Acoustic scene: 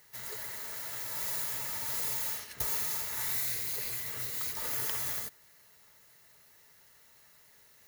kitchen